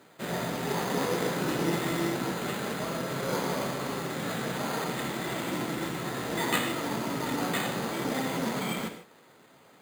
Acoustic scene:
crowded indoor